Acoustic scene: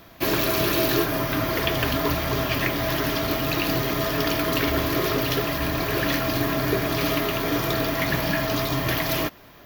restroom